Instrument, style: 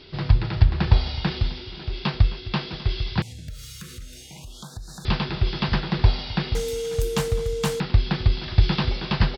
drum kit, afrobeat